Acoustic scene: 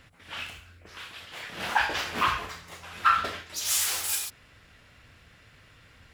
restroom